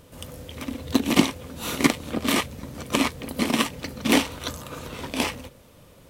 Eating Chips
Eating some munchies. Recorded with a ZOOM H2N and MY MOUTH!
Food, Crunch, Chips, Eating